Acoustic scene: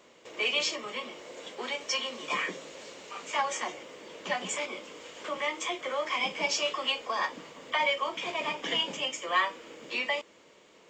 subway